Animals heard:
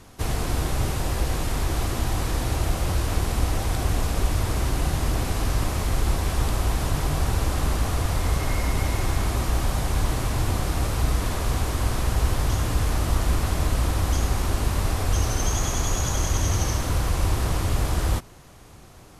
Downy Woodpecker, unidentified bird